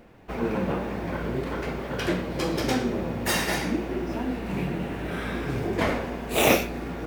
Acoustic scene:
cafe